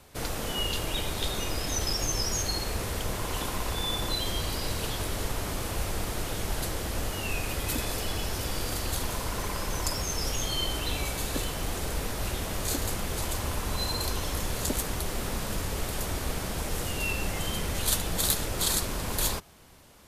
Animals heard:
Hermit Thrush, Hermit Warbler